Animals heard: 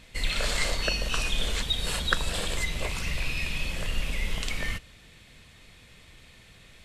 Apapane, Iiwi, Red-billed Leiothrix